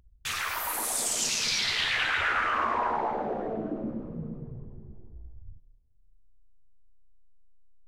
Resonance fall from Sylenth 1